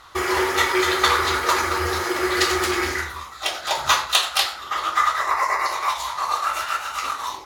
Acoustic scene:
restroom